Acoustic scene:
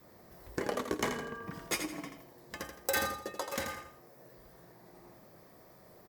kitchen